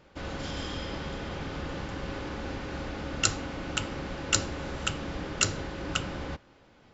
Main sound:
valve